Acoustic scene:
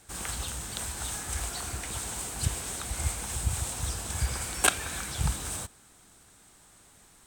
park